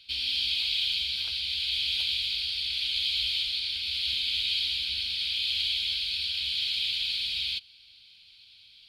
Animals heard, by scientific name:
Psaltoda moerens